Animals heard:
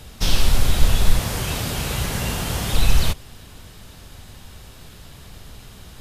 Eastern Wood pewee, Ovenbird, Red-eyed Vireo